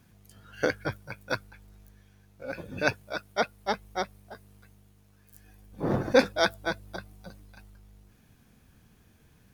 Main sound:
laughter